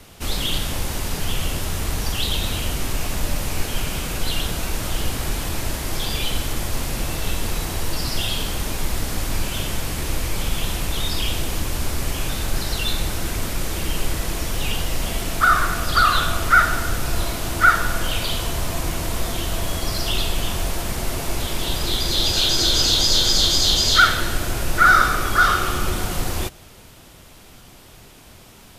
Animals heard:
American Crow, Hermit Thrush, Ovenbird, Red-eyed Vireo